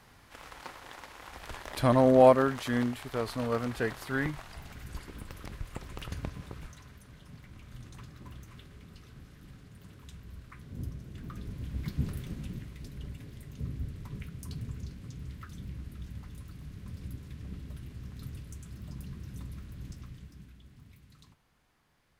rain driveway tunnel drip 03
Water running through a concrete tube underneath my driveway, includes thunder and rain.
rain, stereo, thunder, tunnel, water